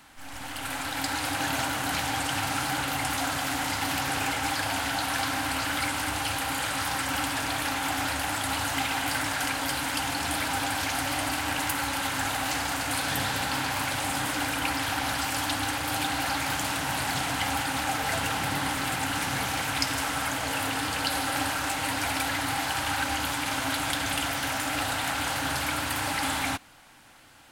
WATRDrip-close-int indoor-pool ASD lib-zoom-H4N-stephan
Sound of an indoor overflowing pool.
indoor, pool, drip